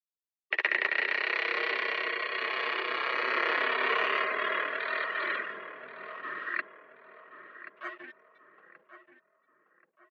creepy door opening
creepy, door, horror, opening, sinister, spooky